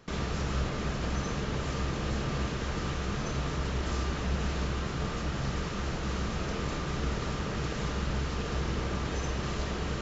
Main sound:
fan